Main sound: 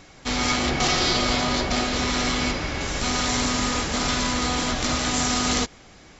slide rail